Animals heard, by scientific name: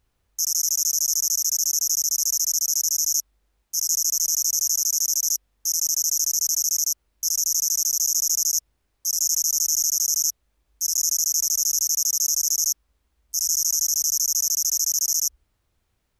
Svercus palmetorum